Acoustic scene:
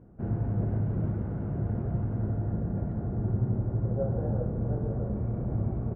subway